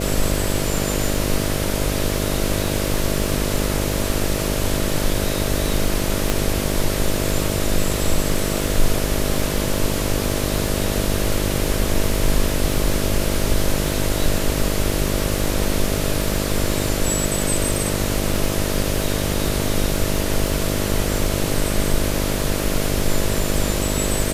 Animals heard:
Golden-crowned Kinglet, Mountain Chickadee